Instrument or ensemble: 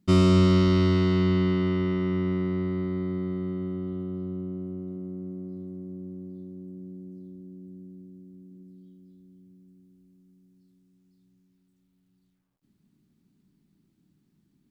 harpsichord